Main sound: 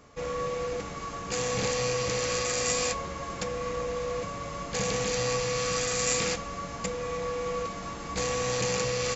slide rail